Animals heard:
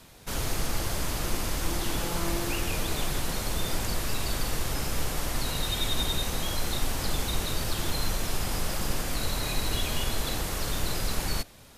Blue-headed Vireo, Swainson's Thrush, Winter Wren